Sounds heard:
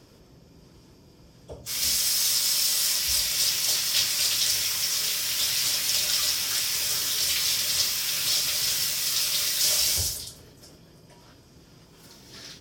running water